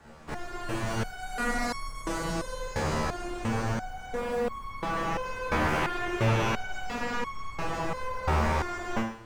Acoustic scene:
street